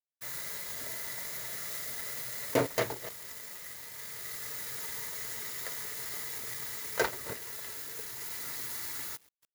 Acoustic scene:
kitchen